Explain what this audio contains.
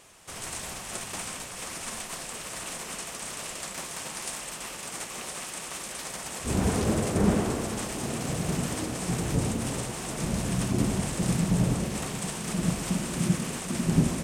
Thunder and Rain
Nature, Thunder